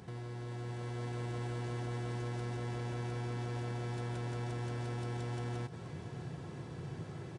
Electric organ with spinning Leslie speaker cabinet turned on while the speaker winds up, then off again. Close miked with a Sony-PCMD50 in an XY pattern.
turn-on, organ, electric, cabinet, rotating, sexy-leslie, speaker, spinning, buzz, wind-up, leslie